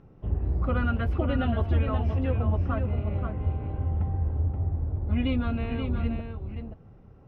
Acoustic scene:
car